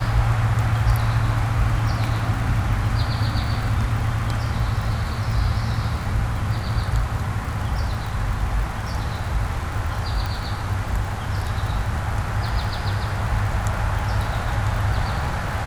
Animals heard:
American Goldfinch